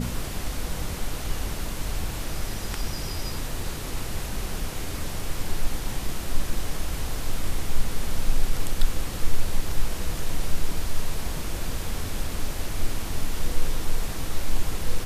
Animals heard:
Mourning Dove, Yellow-rumped Warbler